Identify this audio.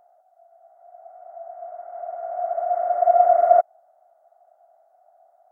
Eerie Moment
I reversed it and then I added some more bass and treble.
Spooky, Creepy